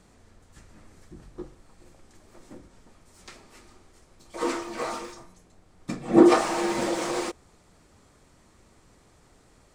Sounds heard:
footsteps, toilet flushing